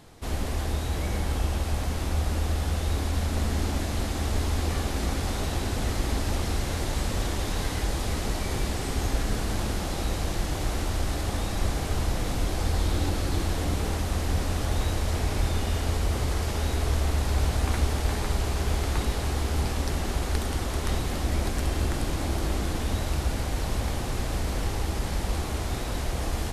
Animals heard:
Eastern Wood-Pewee, White-breasted Nuthatch, Wood Thrush